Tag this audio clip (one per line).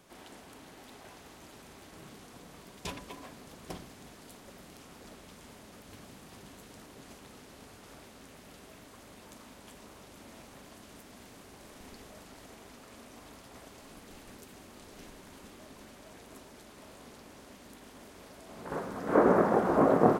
ambience
bird
rain
storm
thunder
wind